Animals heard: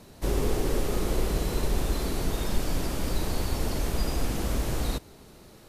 Winter Wren